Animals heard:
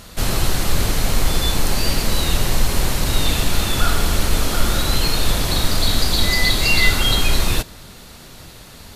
American Crow, Blue Jay, Eastern Wood pewee, Hermit Thrush, Ovenbird